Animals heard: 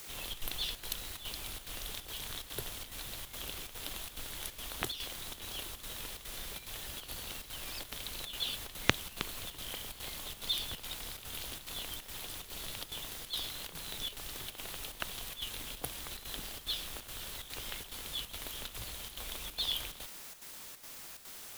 Hawaii Amakihi